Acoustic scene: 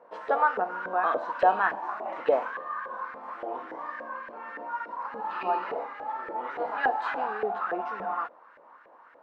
crowded indoor